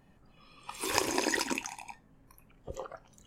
A sound effect of me drinking tea.
coffee, cup, drink, drinking, liquid, sip, sipping, slurp, swallow, tea, water